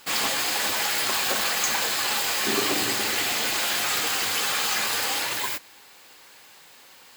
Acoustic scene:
kitchen